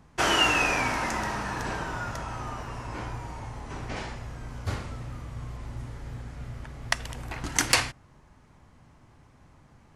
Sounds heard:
domestic sounds and home sounds